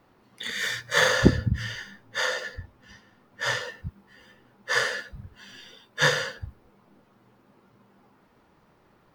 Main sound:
sigh